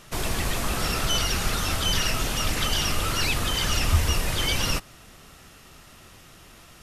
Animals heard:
Crested Francolin